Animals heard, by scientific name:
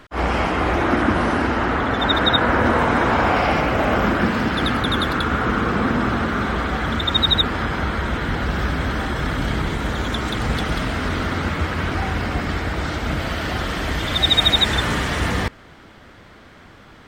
Teleogryllus emma